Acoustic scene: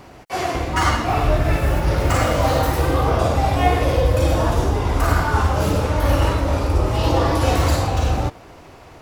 restaurant